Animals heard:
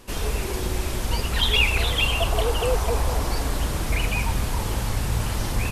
Laughing Dove